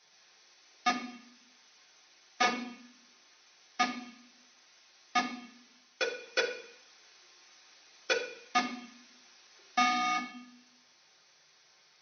Enjoy. Couldn't find it on the net so made it! Comment if you use it please.
Arcade, Computer, Game, Pong, Tennis